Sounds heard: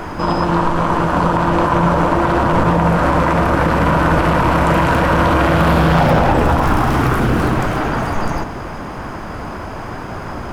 motor vehicle (road), vehicle